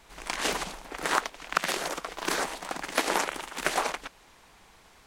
Snow footsteps 2
Two people walking on road with frozen snow.
Scottish Borders 2009
Sony ECM MS907 and Edirol R-09HR
Christmas, December, hiking, ice, Scotland, snow, wild, wilderness, winter